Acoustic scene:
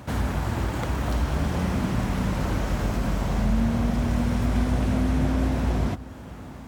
street